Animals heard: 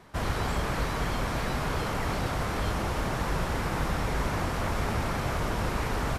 Bronze-winged Parrot